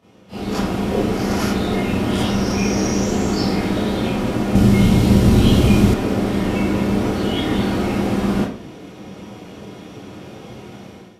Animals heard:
Northern Parula, Red-eyed Vireo